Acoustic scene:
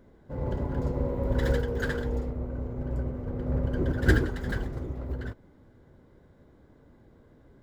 bus